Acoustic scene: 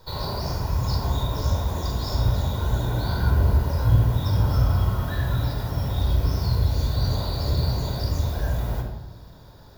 park